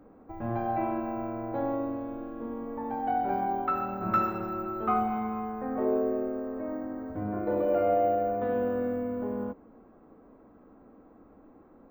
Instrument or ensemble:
solo piano